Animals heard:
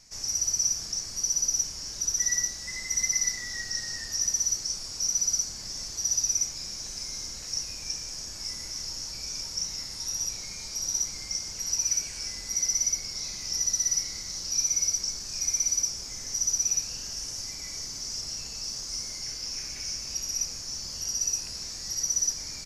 Black-faced Antthrush, Buff-breasted Wren, Hauxwell's Thrush